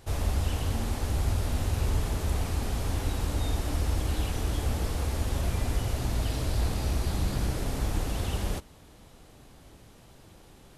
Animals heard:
Song Sparrow